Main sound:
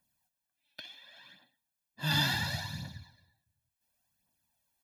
sigh